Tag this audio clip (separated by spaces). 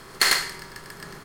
down sword heavy